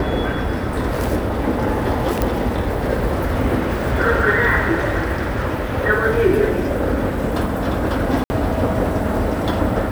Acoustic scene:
subway station